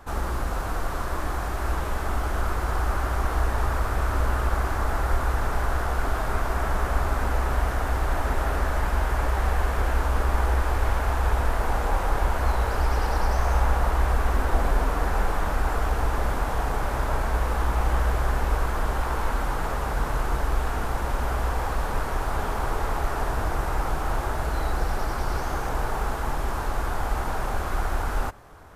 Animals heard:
Black-throated Blue Warbler